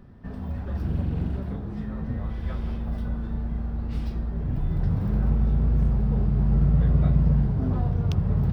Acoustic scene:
bus